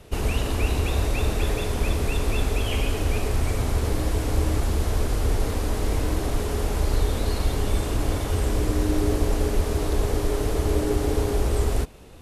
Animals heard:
Great Crested Flycatcher, Veery